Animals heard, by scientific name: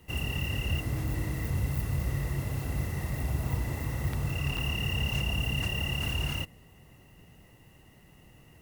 Oecanthus californicus